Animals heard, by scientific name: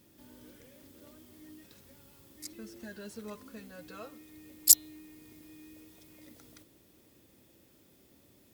Eupholidoptera garganica